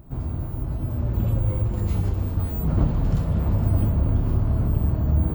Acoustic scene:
bus